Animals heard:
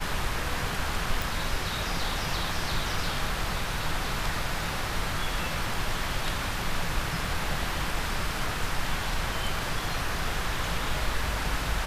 Hermit Thrush, Ovenbird